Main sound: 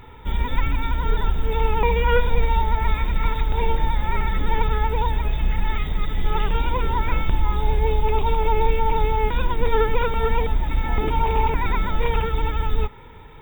mosquito